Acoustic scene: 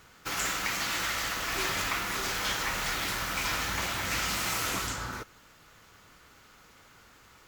restroom